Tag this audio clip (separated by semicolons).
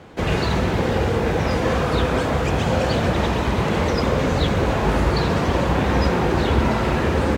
ambient; ambiente; birds; burburinho; buzz; carros; cars; cidade; city; day; dia; field-recording; moto; motorcycle; noise; passaros; rua; ruido; street; traffic